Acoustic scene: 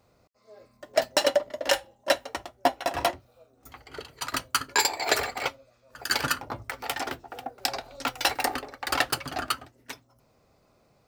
kitchen